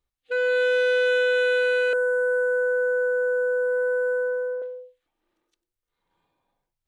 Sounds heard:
wind instrument and woodwind instrument, musical instrument, music